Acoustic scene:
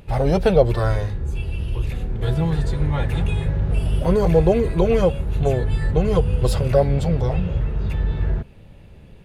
car